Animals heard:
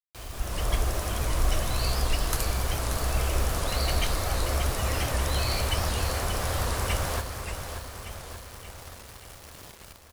Eastern Phoebe, Red-winged Blackbird